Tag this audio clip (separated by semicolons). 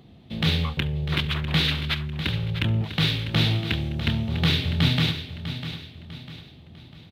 strange; clown; music